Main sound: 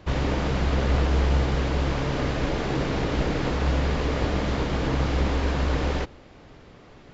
fan